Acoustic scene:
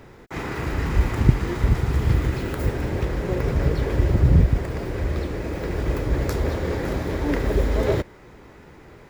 residential area